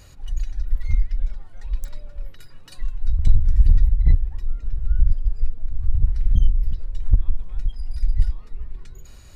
Sonido de columpios en movimiento
columpios, playground, swings